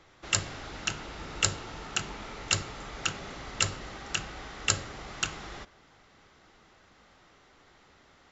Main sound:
valve